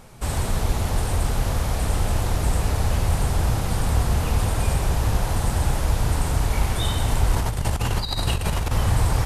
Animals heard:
Gray Catbird